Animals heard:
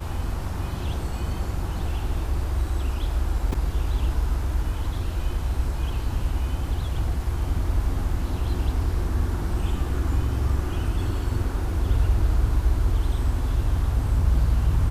American Crow, Black-throated Green Warbler, Red-breasted Nuthatch, Red-eyed Vireo